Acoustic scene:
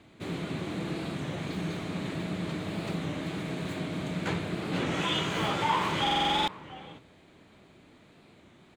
subway